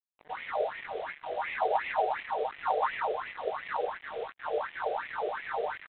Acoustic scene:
street